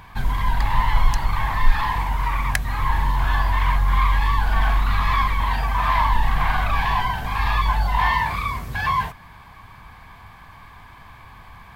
A swarm of geese over my house, recorded with a tascam dr-07 mkII and processed with voxengo's voxformer.